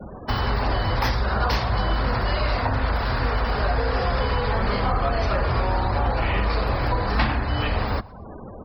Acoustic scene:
cafe